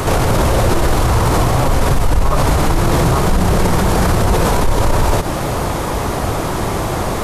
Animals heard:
Canada Goose